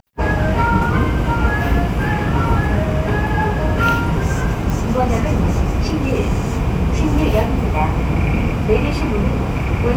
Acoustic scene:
subway